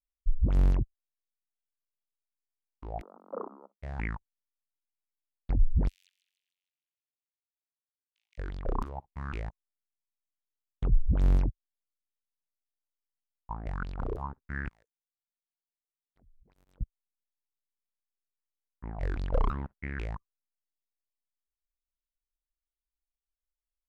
jelly bass i made for jelly makes me happy